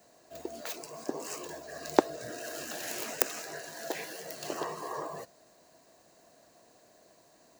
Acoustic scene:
elevator